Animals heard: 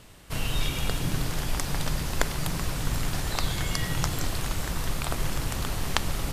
Blackburnian Warbler, Blue-headed Vireo, Wood Thrush